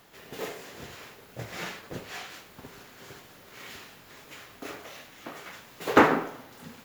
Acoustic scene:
restroom